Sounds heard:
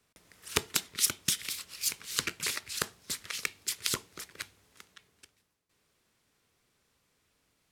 domestic sounds and home sounds